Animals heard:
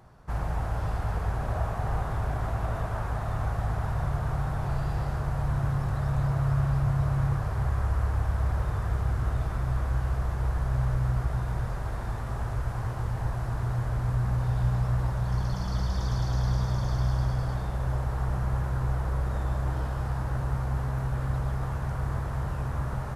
Gray Catbird, Swamp Sparrow